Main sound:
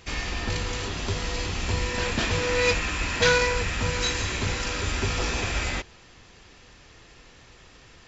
slide rail